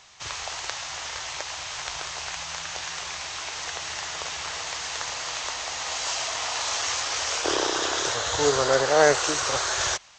Rain in Bytow
A recording of rain in city named Bytow. Recored with LG K8 LTE
poland, city, rain